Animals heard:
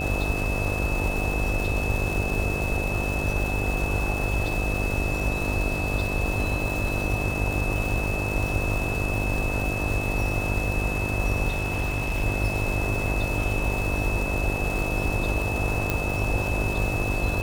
Red-winged Blackbird